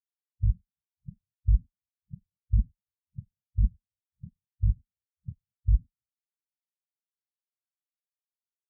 Batida Cardiaca Heart Beat
Obtain with filters, lo fi, distortions and other things that i can't remember.
batida-cardiaca, coracao, heart, heart-beat